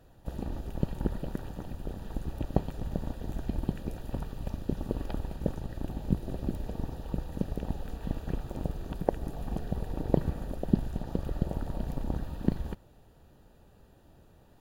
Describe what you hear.
Lava Loop 1
A slowed down and heavily edited recording of a chemical boiling I recorded in my chemistry class. Sounds like a medium-sized volume of lava. Loops perfectly.
Recorded with a Zoom H4n Pro on 08/05/2019.
Edited in Audacity
heat, fire, subterranean, bubbling, boil, flame, hot, volcano, fireball, burn, magma, lava